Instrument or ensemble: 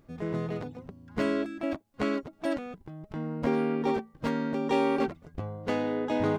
acoustic guitar